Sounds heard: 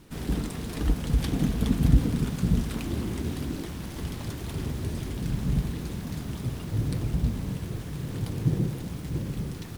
thunder, rain, water, thunderstorm